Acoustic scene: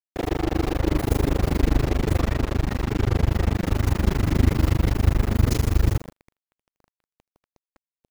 bus